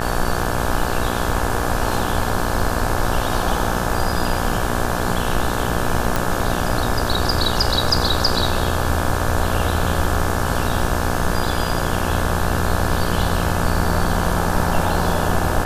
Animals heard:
Black-throated Green Warbler, Ovenbird, Red-eyed Vireo